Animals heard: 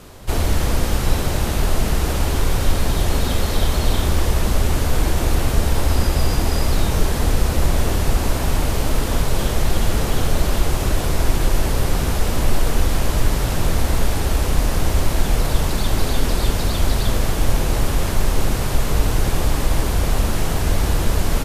Black-throated Green Warbler, Ovenbird